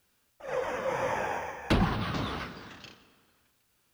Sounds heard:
car, motor vehicle (road), vehicle